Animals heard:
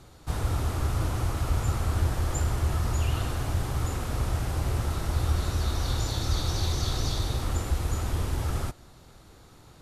American Crow, Black-capped Chickadee, Ovenbird, Red-eyed Vireo